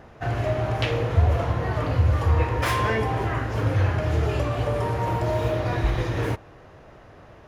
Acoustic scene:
cafe